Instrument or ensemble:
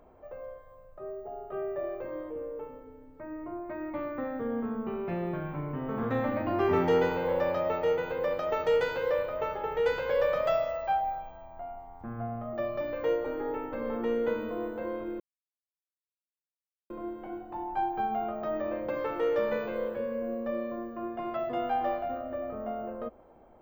solo piano